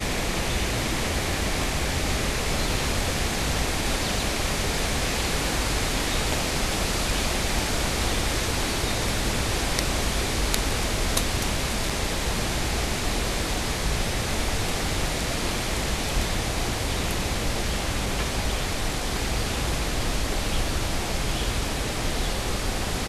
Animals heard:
American Goldfinch, Red-eyed Vireo